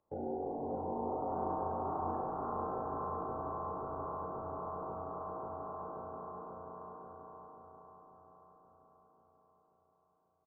making a bass and putting some delay and reverb in fl studio :D
overwhelming, nightmare, sinister, terrifying, spectre, eerie, fear, haunted, macabre, phantom, creepy, spooky, echo, chill